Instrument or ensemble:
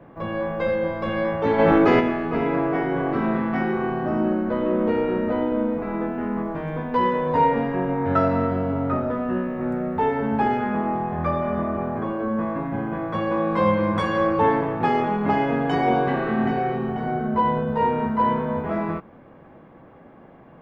solo piano